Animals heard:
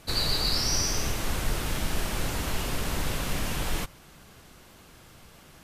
Black-throated Blue Warbler